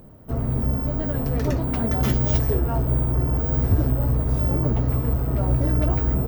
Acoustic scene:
bus